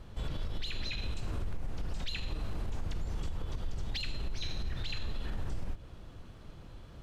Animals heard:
American Robin